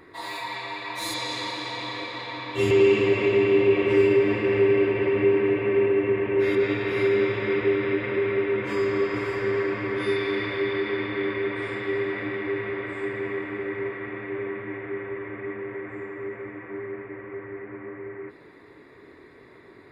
06 Ambience High Timbre
Made with Ableton Live and Max For Live.
This sample is part of the "New Spirit" sample pack. Slowly evolving spacey
high, ambience, dramatic, thrill, drama, soundtrack, tone, background-sound, terrifying, Sound-Effect, Tension, Ableton, atmosphere, dark, Delay, spooky, terror, Movie, film, ambient, creepy